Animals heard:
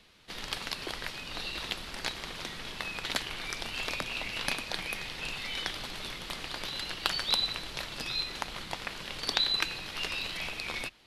Iiwi, Red-billed Leiothrix